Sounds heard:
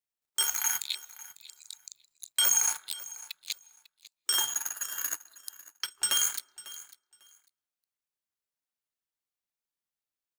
coin (dropping), domestic sounds and home sounds